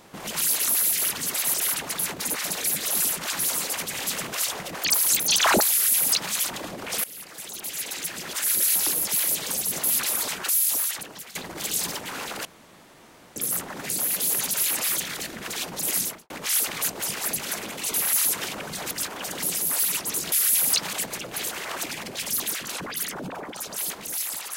This sample is part of the “Wind” sample pack. Created using Reaktor from Native Instruments. Similar to Wind14, but with less strange interruptions.
ambient, wind, soundscape, drone, reaktor